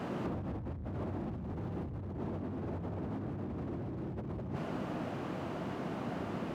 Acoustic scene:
residential area